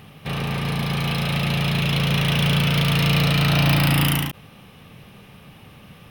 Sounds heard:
motor vehicle (road), engine, vehicle